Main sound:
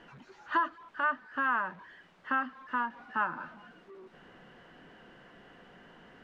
laughter